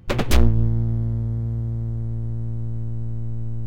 Some Djembe samples distorted
dark, distorted, distortion, drone, experimental, noise, perc, sfx